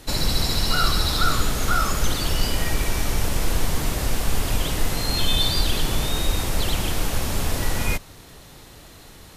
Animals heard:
American Crow, Blackburnian Warbler, Brown Creeper, Eastern Wood pewee, Pine Warbler, Red-eyed Vireo, Wood Thrush